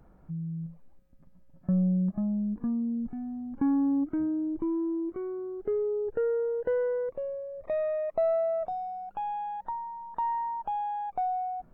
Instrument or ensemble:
electric guitar